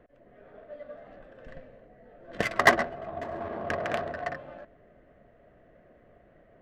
This sound is when someone plays “Futbolin” and the balls fall down in the tray.
campusupf, cafeteria, UPFCS12